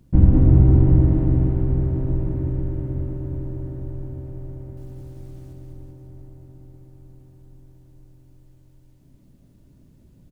BRUNIER Lucas 2016 2017 bass
I used the vst Sylenth1 on FL Studio for this, i made a synthesizer with four differents oscillators. After i put a cutoff who cut highpass. Moreover, i put differents effects like distortion, delay, reverb or pitch.
Le bruitage est composé de 4 sons synthétiques. C’est un son cannelé continu avec une itération variée. Son timbre harmonique est terne et pesant.
Le grain parait rugueux, avec en fond un son lisse qui va et vient.
Il y’a une attaque qui revient en boucle puis les fréquences aiguës sont sinusoïdalement plus ou moins forte.
Les variations de hauteurs sont dû au calibrage, il y’a un filtrage des fréquences permettant au son de faire des variations serpentines.
ambient, bass, darkness, fear, loop, synth, tension